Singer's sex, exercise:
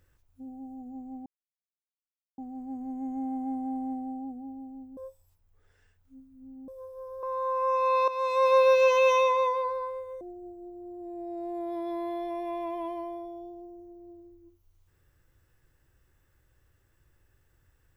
male, long tones